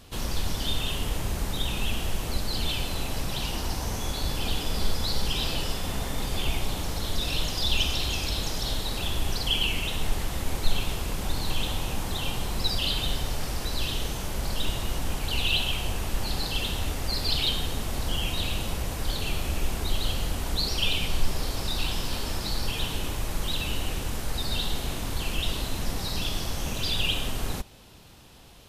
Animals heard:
Black-throated Blue Warbler, Ovenbird, Red-eyed Vireo, White-throated Sparrow